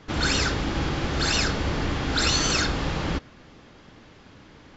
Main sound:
slide rail